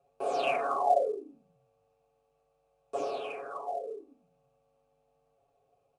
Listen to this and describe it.
nukutusase1 - sleeping gun1
space gun used originally as a sleeping gun in one project. Made with clavia nordlead2